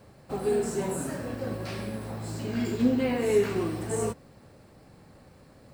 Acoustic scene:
cafe